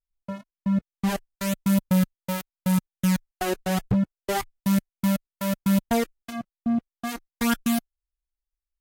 MS Gate low
Synthie loop constructed with Korg MS 2000
2000, key, keyboard, korg, loop, ms, sample, sequence, synth, synthie